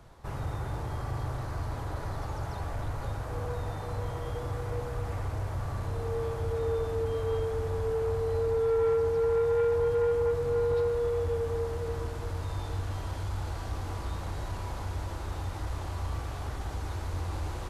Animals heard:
Black-capped Chickadee